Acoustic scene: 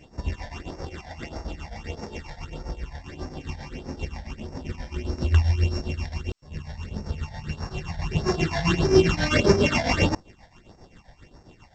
elevator